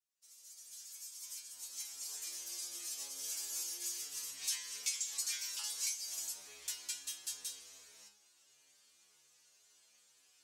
Perception of the sound: The process of cleaning toilet with a brush.
How the sound was recorded: Using a portable recorder (Zoom h2-stereo),with the recorder in one hand recording the brushing of the toilet.
where it was recorded? UPF Communication Campus taller's male bathroom, Barcelona, Spain.